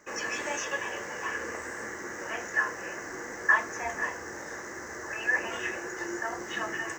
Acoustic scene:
subway